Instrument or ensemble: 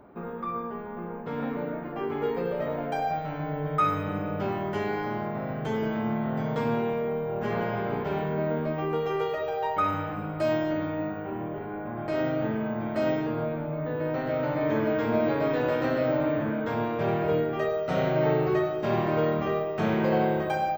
solo piano